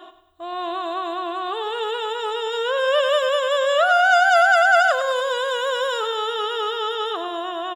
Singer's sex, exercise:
female, arpeggios